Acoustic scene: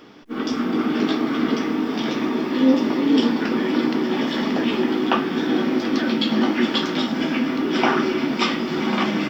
park